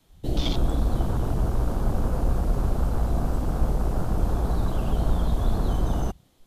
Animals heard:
Black-throated Green Warbler, Purple Finch